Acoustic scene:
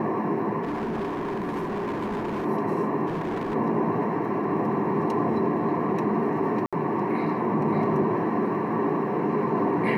car